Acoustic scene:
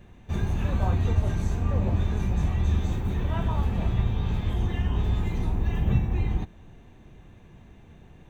bus